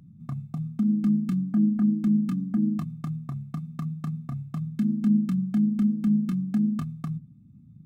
Muster Loop 2
120bpm. Created with Reason 7